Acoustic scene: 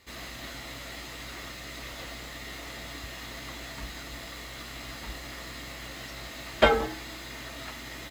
kitchen